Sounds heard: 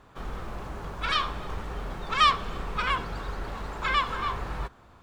gull and seagull, bird, wild animals, animal